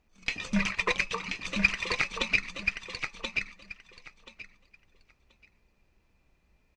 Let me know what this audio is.
Water in a metalic drinkbottle being shaken.